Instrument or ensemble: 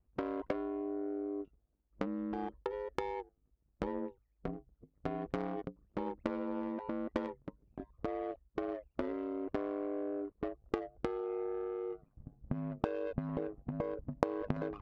acoustic guitar